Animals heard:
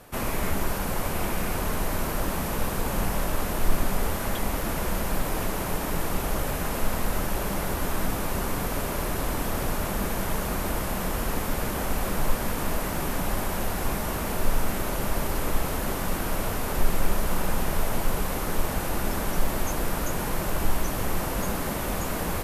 White-crowned Sparrow, unidentified bird